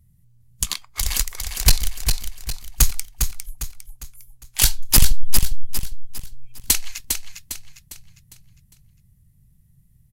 Loading and cocking a pistol
Ejecting the magazine, re-inserting the magazine, racking the slide, loading the gun, ejecting the magazine again. No gunfire. Bersa Thunder .380